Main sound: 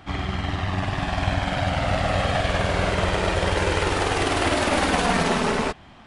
helicopter